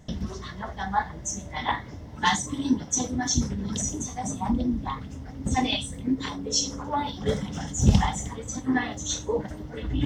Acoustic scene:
bus